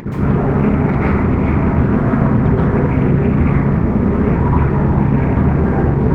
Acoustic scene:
street